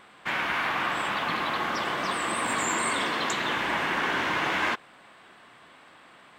doppler coche
car, doppler, rain